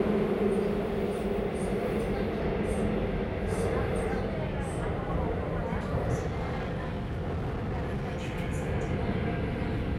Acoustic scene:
subway